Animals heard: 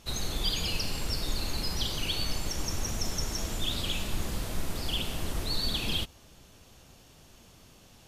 Black-and-white Warbler, Eastern Wood pewee, Red-eyed Vireo, Winter Wren